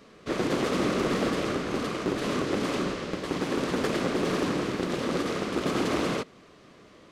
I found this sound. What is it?
Feuerwerk am Abend2
Part 2 of a very loud and professional firework i recorded from my flats window in 2012.
recorded with Tascam DR2-D (internal microphones).
recorded by "Tonstudio Das-Ohr"
ambience, fight, firework, street, war